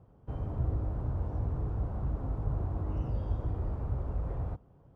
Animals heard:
Wood Thrush